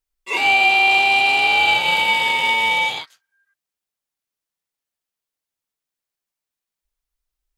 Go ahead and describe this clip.
1. of 4 Monster Screams (Dry and with Reverb)
Monster Scream 1 DRY